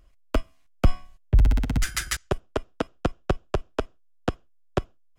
Loop Addon 4 122 bpm
122, loop, 4, bpm, addon